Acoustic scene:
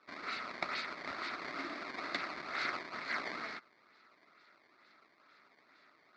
subway station